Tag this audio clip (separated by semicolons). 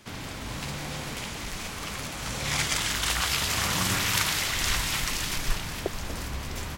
Mont; Montreal; wet; people; street; Canada